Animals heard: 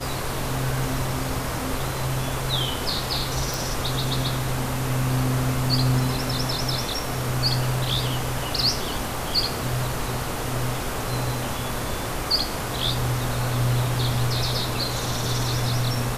Dusky Flycatcher, Fox Sparrow, MacGillivray's Warbler, Mountain Chickadee, Western Tanager